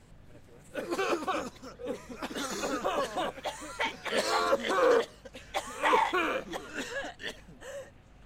coughing-group
A group of people coughing outside.